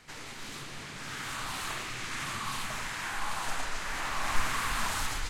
Immediate near highway
Flawed by wind unfortunaly, this is an unedited version, you might need to cut away the worst part at the end.